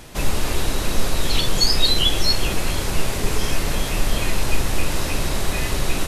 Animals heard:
Orange-billed Nightingale-Thrush